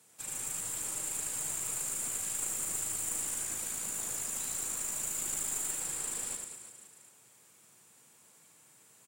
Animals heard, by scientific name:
Tettigonia cantans